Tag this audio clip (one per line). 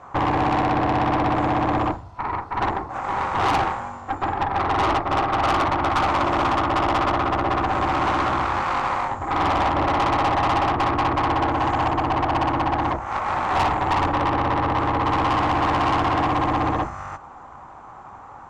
concrete
constructing
construction
drill
drilling
house
inside
loud
redecoration
renovation